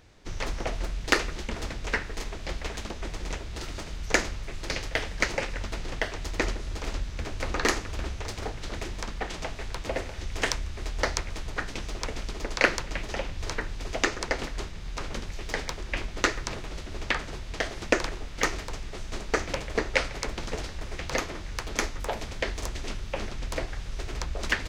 Rain in Bangkok - Windows Closed
raining, raindrops, weather